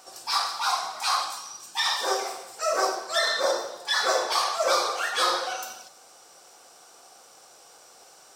recorded at a kennel with many dogs. The building has a metal roof and concrete walls.